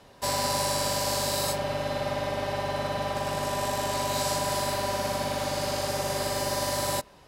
Honing Pocketknife
A stereo recording of honing a very blunt stainless steel knife on a modified bench grinder with a honing wheel at one end and a cloth buffer/polisher at the other.The buffing wheel is slightly off balance (as is their nature) and is audible as such.
honing, machine, motor, machinery, polish, polishing, buffer, sharpening, stereo, buffing, blade, knife, xy